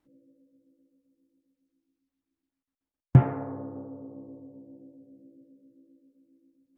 timpano, 64 cm diameter, tuned approximately to C#.
played with a yarn mallet, about halfway between the center and the edge of the drum head.
drum, drums, flickr, hit, percussion, timpani